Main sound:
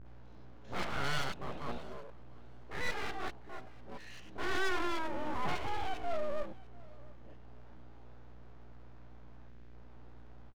laughter